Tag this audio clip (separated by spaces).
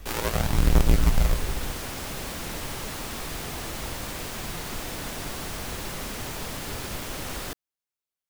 distortion electronic explosion